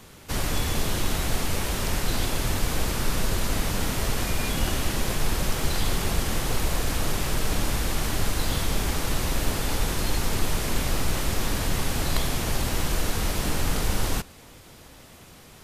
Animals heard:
Hermit Thrush, Yellow-bellied Flycatcher